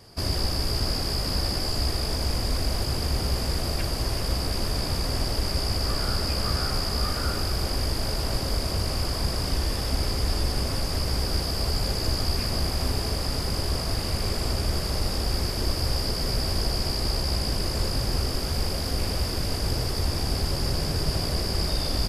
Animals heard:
American Crow